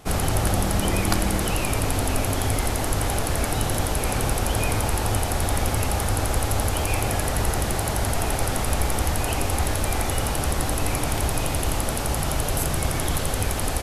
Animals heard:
American Robin